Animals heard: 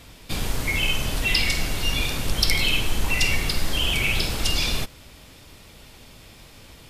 American Robin, Red-eyed Vireo